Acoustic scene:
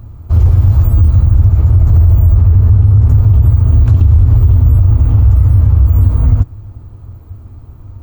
bus